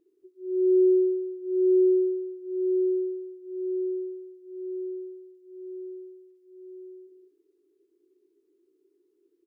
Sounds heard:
glass